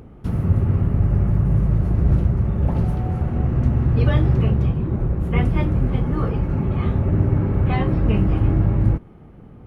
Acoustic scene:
bus